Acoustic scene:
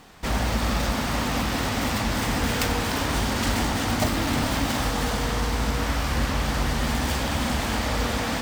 street